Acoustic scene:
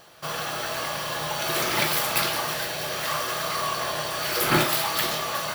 restroom